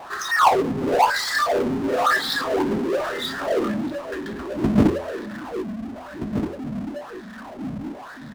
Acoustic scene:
restroom